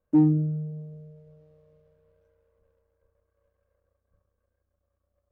my mini guitar aria pepe